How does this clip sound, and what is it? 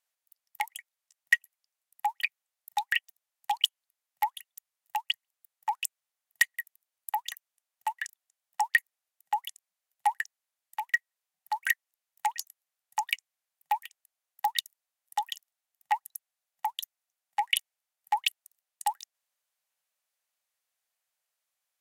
Drips rapid
Drops of water falling at a somewhat rapid rate into a 2-cup glass measuring container with some water accumulated in it. Some background noise remains but has been reduce to a low level -- just add your own filtering and ambience or reverb. Seamless loop.
drip, dripping, drop, faucet, kitchen, loop, plop, splash, water